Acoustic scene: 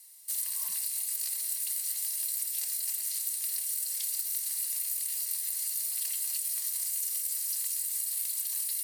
kitchen